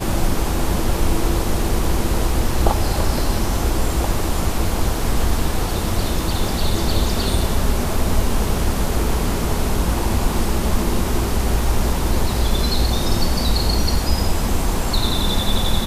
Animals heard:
Black-throated Blue Warbler, Ovenbird, Winter Wren